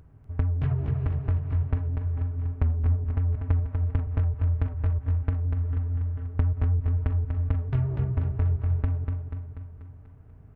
boom bass loop 135 1
acid, bass, bassline, booming, buzz, dub, electro, loop